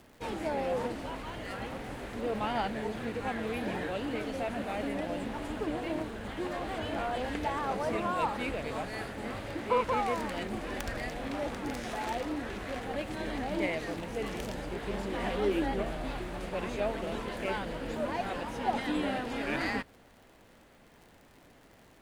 big crowd chatter
A big crowd of people chatting away. Recorded with Sony HI-MD walkman MZ-NH1 minidisc recorder and a pair of binaural microphones.
chat, crowd, chatter, laughing, laughter, gathering, outdoor, laugh